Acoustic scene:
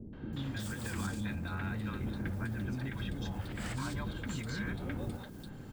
car